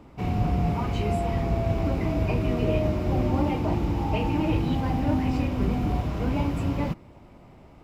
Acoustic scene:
subway